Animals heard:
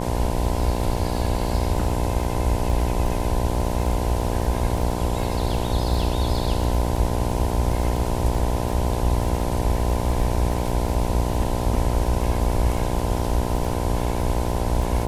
Common Yellowthroat, White-breasted Nuthatch